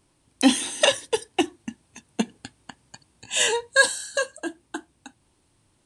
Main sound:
laughter